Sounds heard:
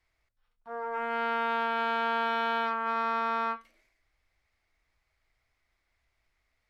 wind instrument and woodwind instrument, musical instrument, music